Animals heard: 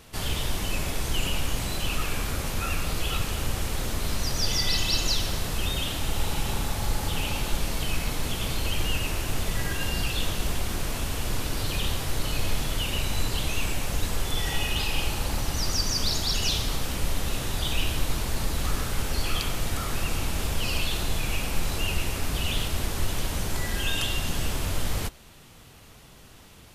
American Crow, American Robin, Blackburnian Warbler, Chestnut-sided Warbler, Eastern Wood pewee, Red-eyed Vireo, Wood Thrush